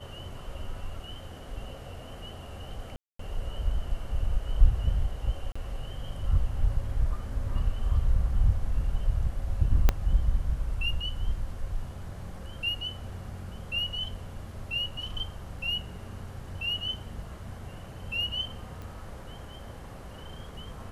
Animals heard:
Canada Goose